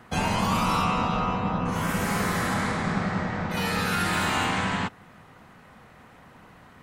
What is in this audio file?
Dramatic piano
This piano hit is of the more dramatic hits. Perfect for cliffhangers in theatres / cinemas / video games where you or the character experience a tremendous shock of a huge magnitude. It is recorded in FL Studio 7 with the help of Nexus expansion TotalPiano.